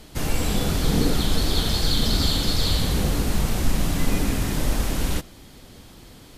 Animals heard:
Ovenbird, Wood Thrush